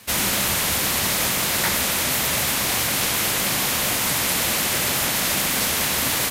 well.....field recording is a bit of a stretch This was recorded on my back porch in Springfield MO USA in June of 2000. I used a minidisk and two PZM's and a home made spliter box that worked only if you never touched it. It was one in the morning to try and avoid most of the traffic. Rain starts about half way in. Enjoy
field, rain, soft-thunder, recording